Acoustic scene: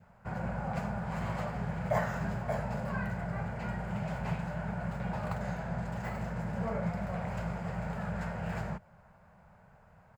cafe